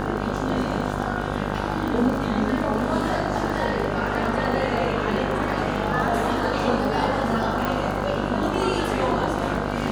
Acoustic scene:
crowded indoor